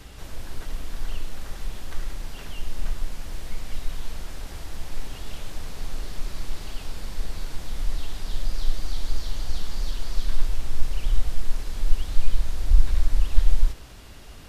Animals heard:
Ovenbird, Red-eyed Vireo